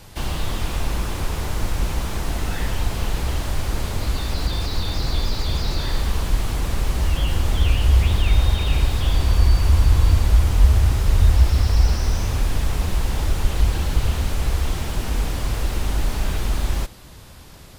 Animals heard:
Black-throated Blue Warbler, Ovenbird, Scarlet Tanager, White-throated Sparrow